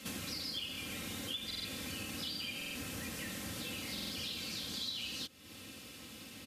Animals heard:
Ovenbird, Red-eyed Vireo